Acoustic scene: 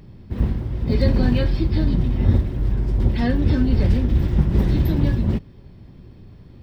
bus